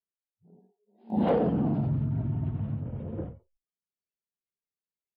A cool roar I created with a leopard roar and a human sneeze.
dinosaur, dino, roar, creature, monster